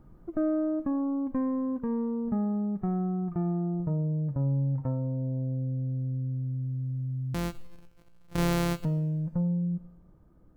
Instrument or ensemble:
electric guitar